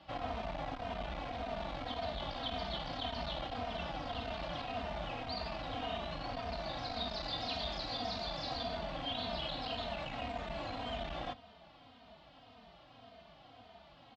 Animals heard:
Black-and-white Warbler, Chestnut-sided Warbler, Eastern Wood pewee, Mourning Warbler, Ovenbird